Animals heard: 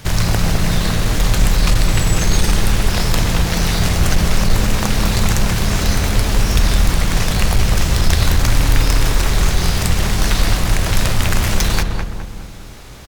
Black-throated Green Warbler, Red-eyed Vireo